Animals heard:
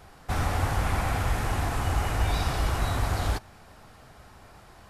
Ovenbird